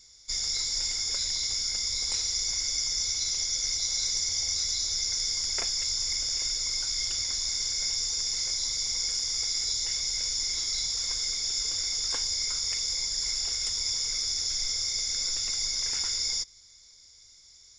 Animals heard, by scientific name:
Dendropsophus cruzi